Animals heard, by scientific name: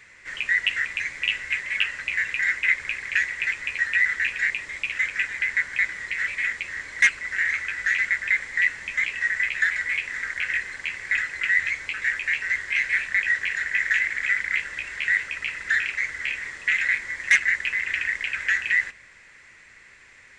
Boana bischoffi, Sphaenorhynchus surdus